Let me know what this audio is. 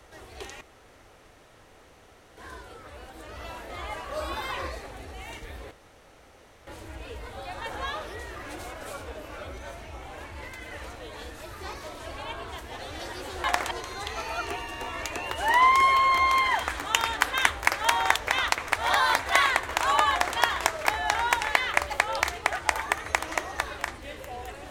crowd ext cheer encore spanish
encore, spanish, ext, crowd, cheer